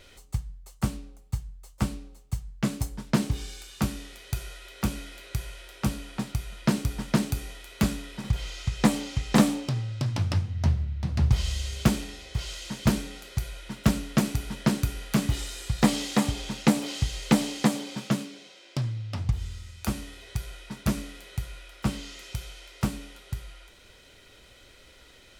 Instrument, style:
drum kit, rock